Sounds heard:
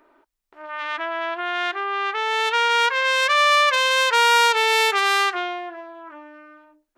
trumpet, brass instrument, musical instrument, music